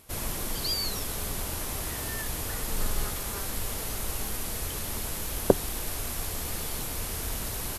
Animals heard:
Erckel's Francolin, Hawaii Amakihi